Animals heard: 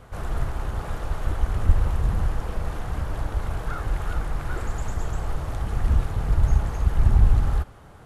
American Crow, Black-capped Chickadee